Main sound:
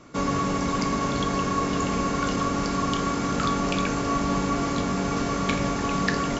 pump